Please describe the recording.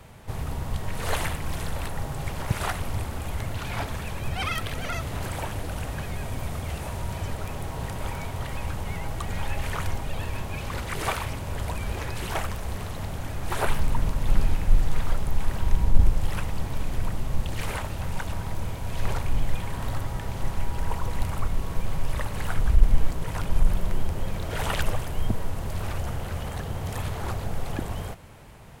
Sounds of Lakeside including water washing, wind, power boat, distant traffic, birds etc. Recorded at Angle Park - Chipping Norton Lake, Sydney Australia. Record Date: 06-FEBRUARY-2010